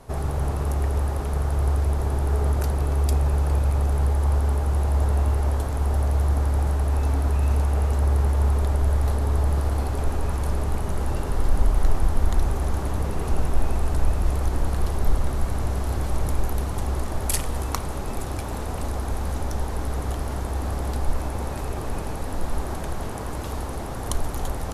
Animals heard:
Tufted Titmouse